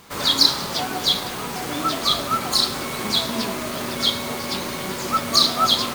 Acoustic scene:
park